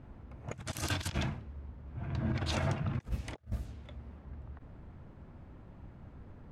Wooden drawer; openshut
Opening and closing a wooden desk drawer
open, drawer, wooden-drawer, close